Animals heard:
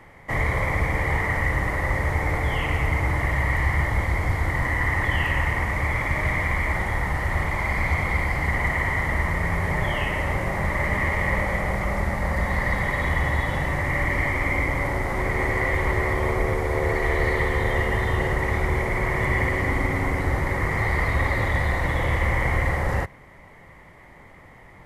Veery